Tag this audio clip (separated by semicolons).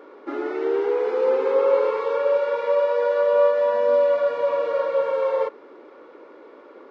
Air; raid; siren